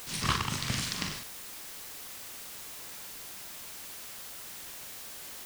eaten paper
short and little effected sound of crunched paper
crunchy, folding, paper